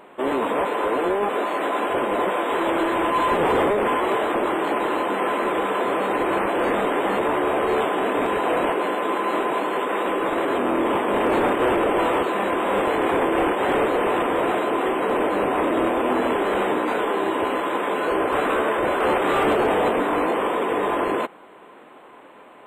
allmost there
Staying just outside of a station's frequency picking up a lot of different frequencies and some morse codes recorded on the AM band.